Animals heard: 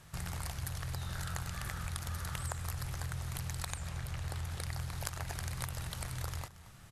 Tufted Titmouse